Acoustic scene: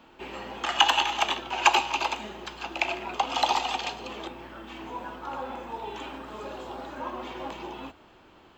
cafe